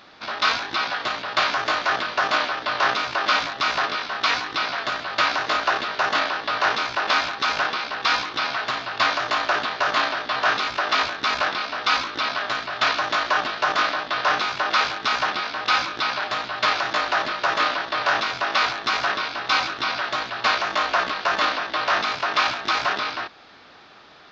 industrial clap delay
clap, delay, rythm, panning, ambience, ambient, loop, glitch, dance, clapping, techno, electro, electronic, rhytmic, sfx, expeimental, industrial, noise, pan, effect